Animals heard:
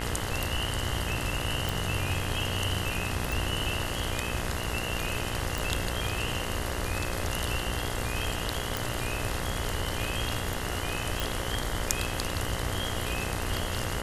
Canada Goose